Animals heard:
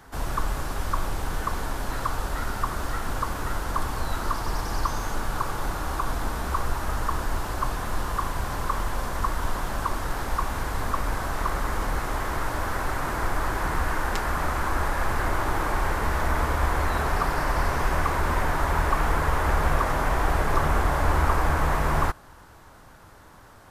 Black-throated Blue Warbler